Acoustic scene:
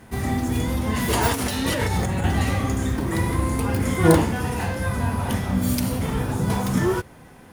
restaurant